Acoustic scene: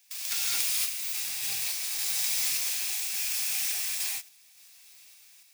kitchen